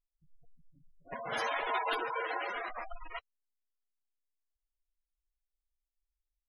metal Chair
dragging, floor, chair